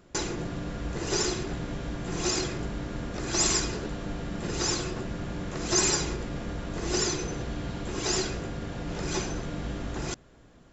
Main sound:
slide rail